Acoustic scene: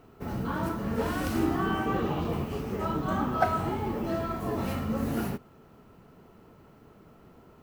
cafe